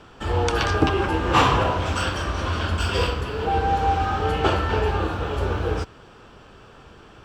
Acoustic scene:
restaurant